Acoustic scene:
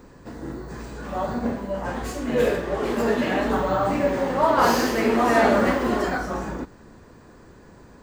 cafe